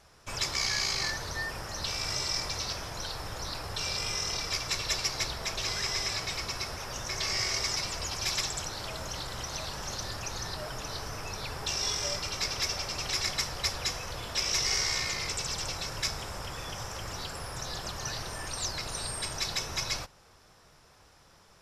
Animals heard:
Helmeted Guineafowl